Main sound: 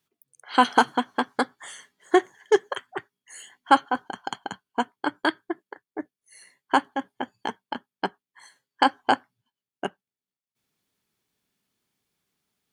laughter